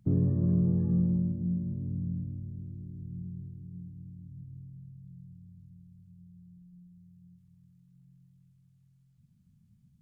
metallic effects using a bench vise fixed sawblade and some tools to hit, bend, manipulate.